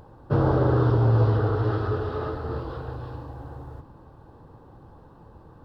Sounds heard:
car passing by, car, motor vehicle (road), vehicle